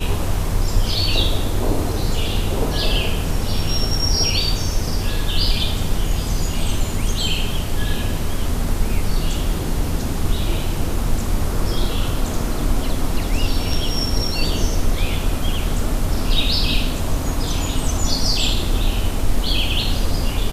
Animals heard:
Black-throated Green Warbler, Blackburnian Warbler, Blue Jay, Ovenbird, Red-eyed Vireo, Rose-breasted Grosbeak